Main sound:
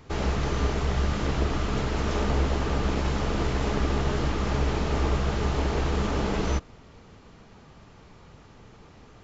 fan